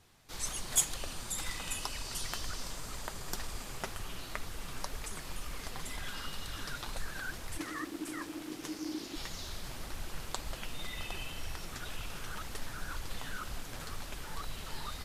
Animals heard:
Black-throated Blue Warbler, Chestnut-sided Warbler, Unknown, Unknown Mammal, Wood Thrush